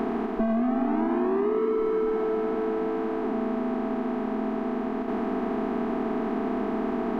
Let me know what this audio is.
A synth sound with a rising pitch.
digital, synth, pitch, rise